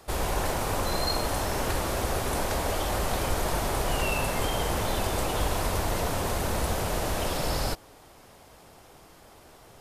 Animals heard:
Hermit Thrush, Orange-crowned Warbler